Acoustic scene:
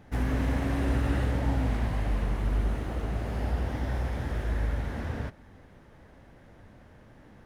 street